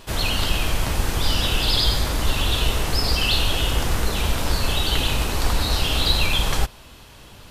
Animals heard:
Red-eyed Vireo